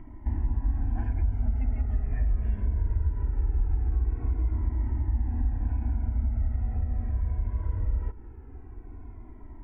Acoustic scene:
car